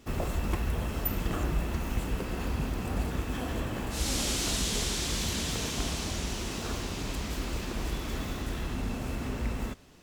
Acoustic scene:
subway station